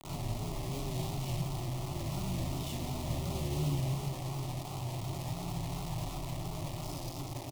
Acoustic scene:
bus